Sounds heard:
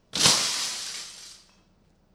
shatter, glass